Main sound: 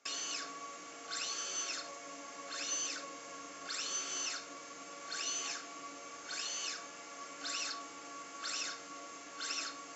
slide rail